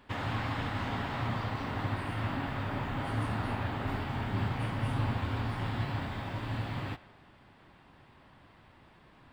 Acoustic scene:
residential area